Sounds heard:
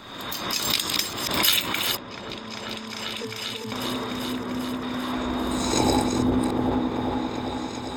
keychain